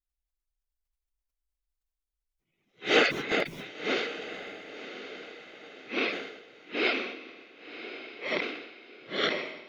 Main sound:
sniff